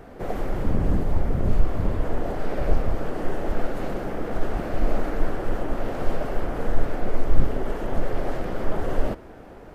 The North Sea 4
Walking along the shore line of the North Sea near Callantsoog (nl). An Edirol R-09 in the breast pocket of my jacket recording the sound of the breakers reaching the beach.
sea, nature, water, field-recording